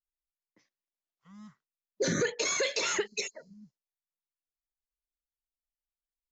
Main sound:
cough